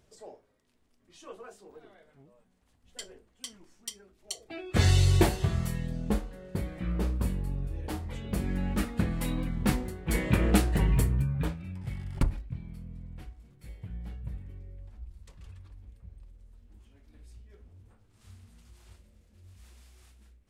walk through repetition room
Walking through the repetition of music band.
Open first door, go into repetition room, close door, walking through room between musicians, open second door, go into chillout, close second door.
Recorded: 2014-03-07.
Recorder: Tascam DR-40.